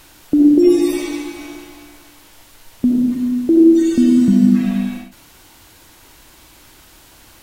little something i made in supercollider